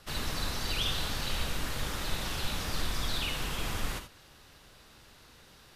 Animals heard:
Ovenbird, Red-eyed Vireo